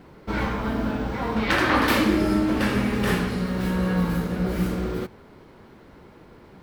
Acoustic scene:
cafe